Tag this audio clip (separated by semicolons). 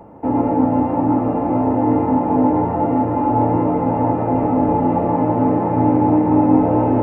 drone; divine; experimental; pad; evolving; dream; soundscape; multisample; sweet